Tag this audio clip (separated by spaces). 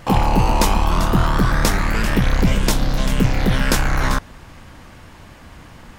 keyboard drums